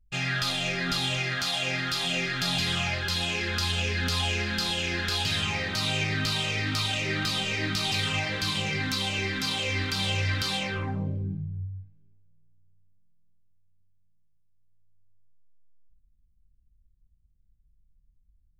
Phaser chord #2
Phaser Chord in Serum